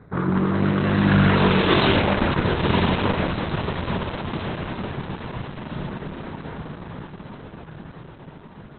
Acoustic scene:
residential area